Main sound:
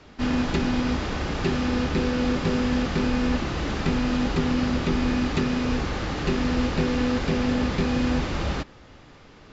slide rail